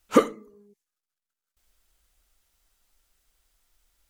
VOC Male Jump 01
A male voice (me) grunting while executing a jump. Recorded during a game jam.
voice, jump, male, grunt, vocal, breath, human